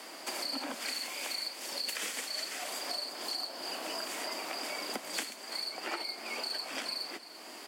20190510.grazing.horse.71
The noises an old horse made while he grazed. Crickets and birds in background. Audiotechnica BP4025 into Sound Devices Mixpre-3. Recorded near Aceña de la Borrega (Caceres Province, Extremadura, Spain)